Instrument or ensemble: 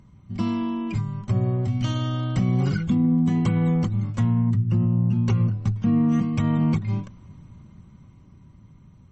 acoustic guitar